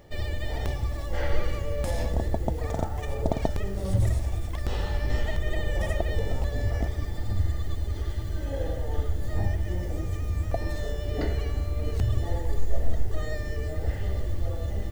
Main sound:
mosquito